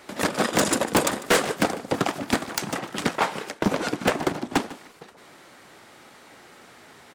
I'm shaking random stuff. Recorded with Edirol R-1 & Sennheiser ME66.